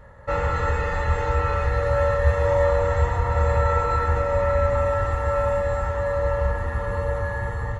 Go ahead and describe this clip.
industrial devolution 1
again more fun with convolution by combining several sounds together to make a weird smear
ambient, atmospheric, drone, experimental, industrial, smear, space, wash, weird